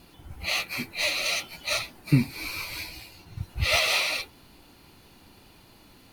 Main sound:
sigh